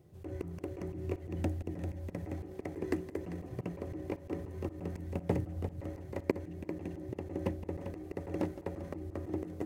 Pounding Tire
Hand hitting top of bike tire--like a horse running
hand, bike, whirr